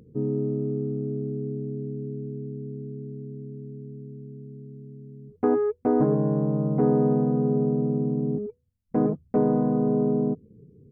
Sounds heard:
piano, keyboard (musical), musical instrument, music